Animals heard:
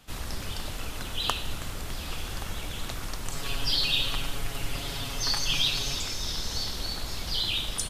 Indigo Bunting, Red-eyed Vireo, Wood Thrush